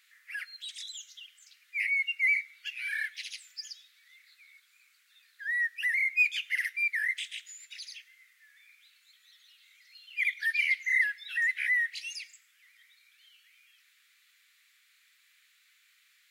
I put my microphones on my roof to be ready to record the birdsong early in the sunrise. Then there was a blackbird sitting close to the microphone and sang.
microphones two CM3 from Line Audio
And windshields from rycote